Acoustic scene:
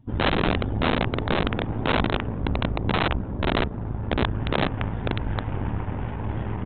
residential area